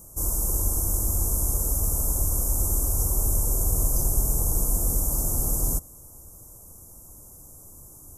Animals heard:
Hawaii Amakihi